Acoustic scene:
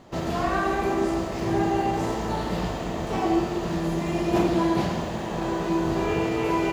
cafe